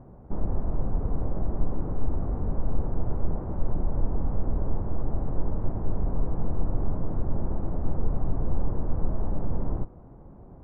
BROWN NOISE-10s
Soft, dual-channel brown noise with a negligible delay between channels. Generated in Audition.
brown-noise, generated, ab, static, soft, noise, glitch, fx, electronic, hi-fi, digital, brown, lo-fi